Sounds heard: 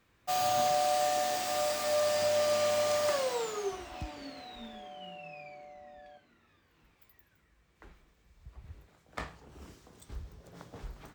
bell ringing, footsteps, vacuum cleaner